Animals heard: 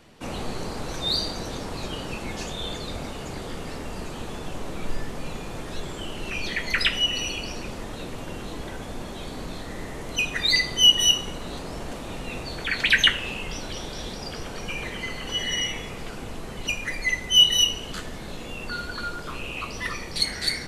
Apapane, Hawaii Amakihi, Iiwi, Omao